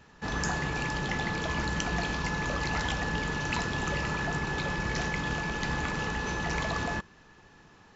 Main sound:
pump